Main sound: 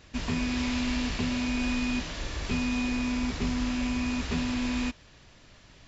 slide rail